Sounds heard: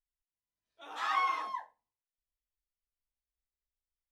screaming, human voice